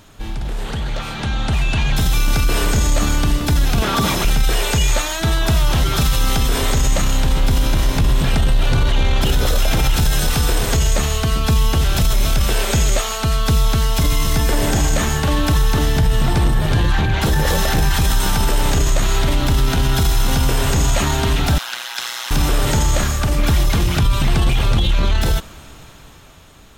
King of the Concrete Jungle Loop
A quick little diddy I threw together to test my new drum kit.